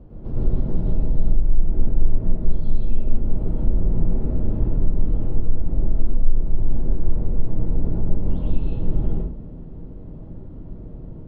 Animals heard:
Ovenbird, Red-eyed Vireo